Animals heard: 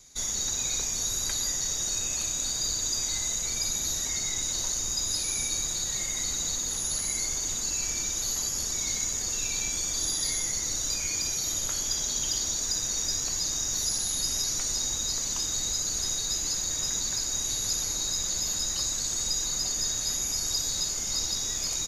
Hauxwell's Thrush